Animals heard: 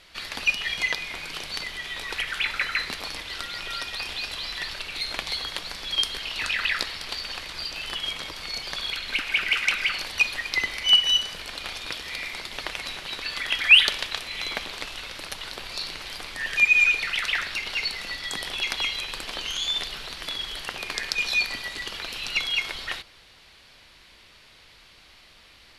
Apapane, Hawaii Amakihi, Iiwi, Omao